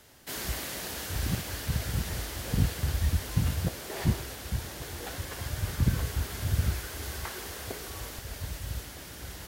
Sound of wind and bamboo trees recorded with my phone.
trees, wind